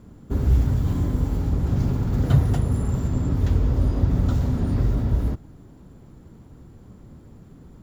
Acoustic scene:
bus